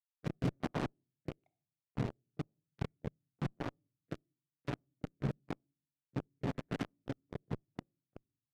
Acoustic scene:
car